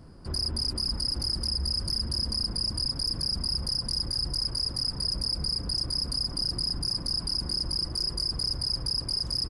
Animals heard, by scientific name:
Gryllus veletis